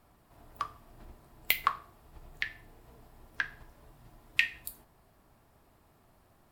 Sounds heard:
drip, liquid